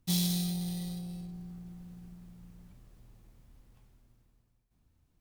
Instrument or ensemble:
mbira mavembe (gandanga)